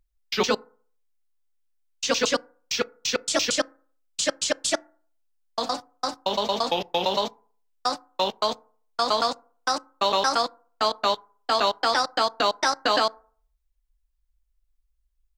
Experimentation with programs that i "Rediscovered". I didn't think these "New" programs were worthy of using, but to my surprise, they are actually extremely interesting to work with!
These are really some bizarre effects that were produced with the new programs.
///////////// Enjoy!
Unusual, Nonsense, Weird, Sci-fi